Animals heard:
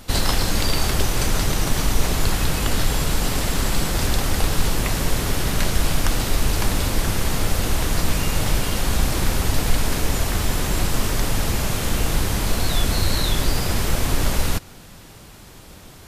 Black-throated Blue Warbler, Golden-crowned Kinglet, Winter Wren